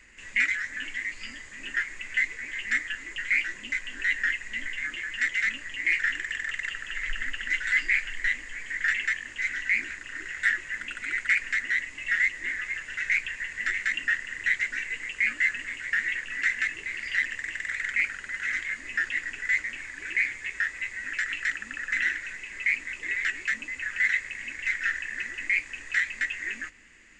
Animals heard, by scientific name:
Boana bischoffi, Dendropsophus minutus, Leptodactylus latrans, Sphaenorhynchus surdus